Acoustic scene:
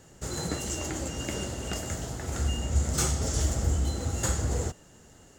subway station